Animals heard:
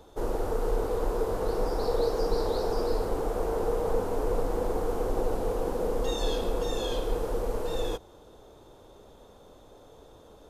Blue Jay, Common Yellowthroat